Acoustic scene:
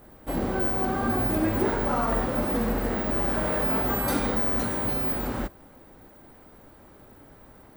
cafe